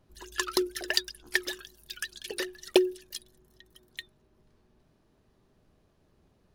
Jones Natural Sloshy
Shaking bottle full of water.
glass-bottle, toot, bottle, whistle, blow